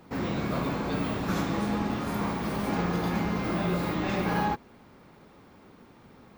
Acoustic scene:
cafe